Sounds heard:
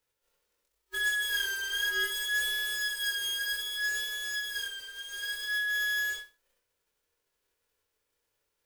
wind instrument and woodwind instrument, musical instrument, music